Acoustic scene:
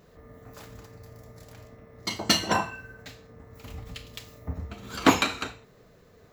kitchen